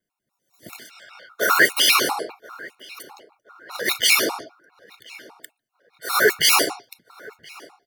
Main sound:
sneeze